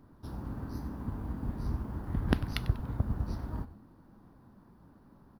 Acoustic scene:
park